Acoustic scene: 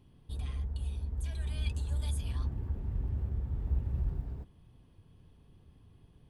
car